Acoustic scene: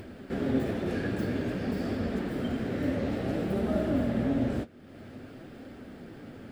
subway station